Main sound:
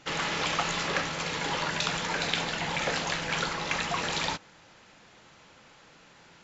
pump